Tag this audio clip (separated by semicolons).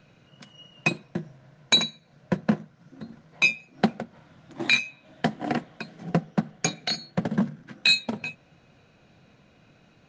crystal; glass; glasses; kitchen